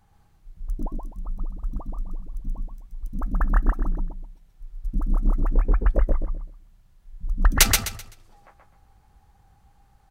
This is a blank CD wobbling then breaking.